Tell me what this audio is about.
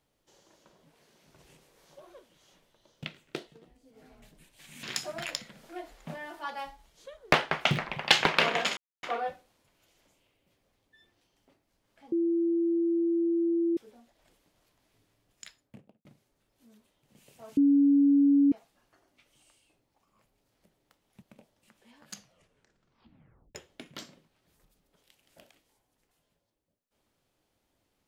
Throw-wooden-toy-blocks
child, sfx, wooden-toy-blocks